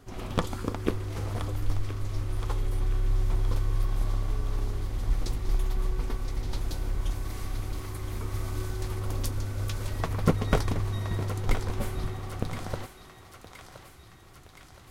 Security screening at Perth Airport
The final step before you make it into the duty free section. This is a recording of my hand luggage being screened at Perth Airport in December, 2019. The recording was done using a Tascam DR-05X.